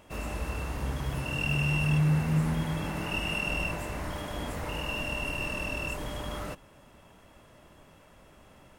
Crickets in Kotor, Montenegro with human ambient sounds in the background. Recorded at the evening, 25/9 -2014.